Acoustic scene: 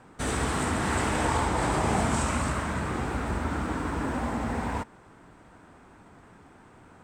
street